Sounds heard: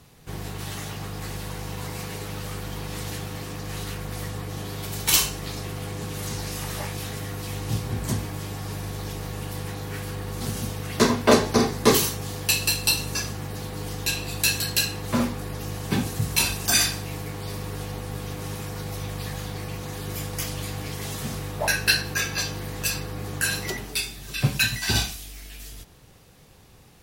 cutlery dishes, microwave, running water